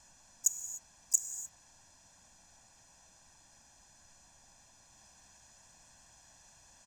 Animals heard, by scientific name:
Eupholidoptera smyrnensis